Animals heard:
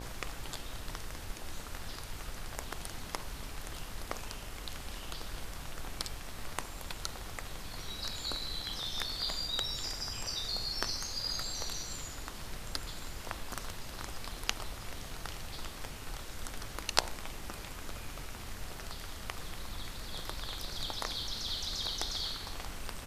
Black-capped Chickadee, Ovenbird, Pine Warbler, Winter Wren